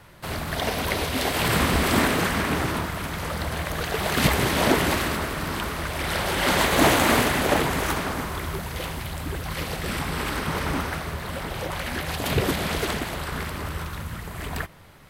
spanish banks 04
Binaural recording of waves on Spanish Banks beach in Vancouver, B.C.